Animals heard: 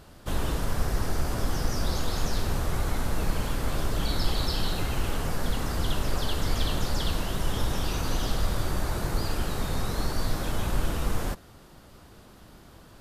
Chestnut-sided Warbler, Eastern Wood pewee, Mourning Warbler, Ovenbird, Red-eyed Vireo, Scarlet Tanager